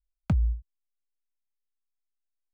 Free Kick drum made with drum synth